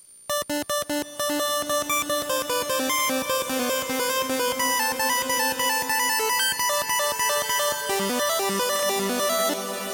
LSDJ At its best (well... ) I just bought the thing. Lay off these rythms Kids....
c64, chiptunes, glitch, kitchen, little, lsdj, me, nanoloop, sounds, table